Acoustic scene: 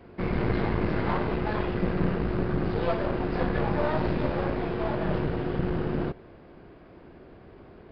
subway